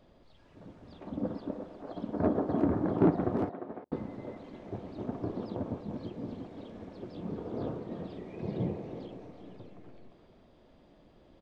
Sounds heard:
thunder, thunderstorm